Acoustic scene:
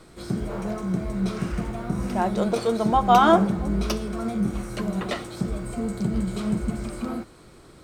restaurant